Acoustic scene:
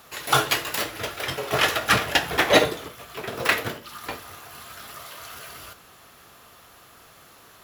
kitchen